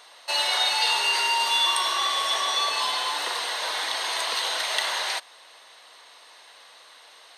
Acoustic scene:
subway station